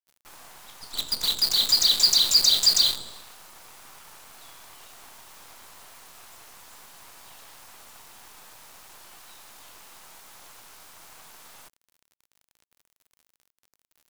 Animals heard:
Blue-headed Vireo, Ovenbird